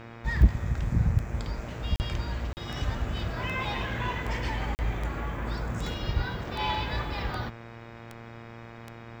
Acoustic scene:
park